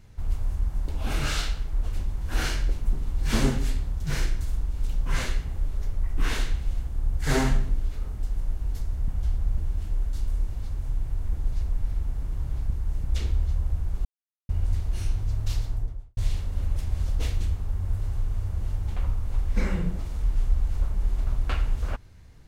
Allen Gardens Old Man Sneeze
allen, gardens, man, old, sneeze, toronto